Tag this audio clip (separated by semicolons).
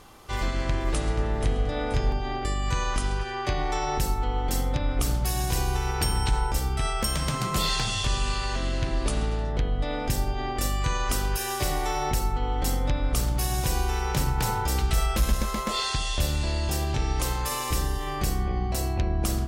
118; BPM; Bass; Drums; G-Major; Loop; Music; Synth